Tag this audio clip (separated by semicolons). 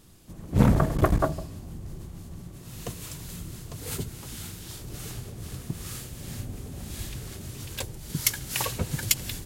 CZ; Czech; Panska; car; ride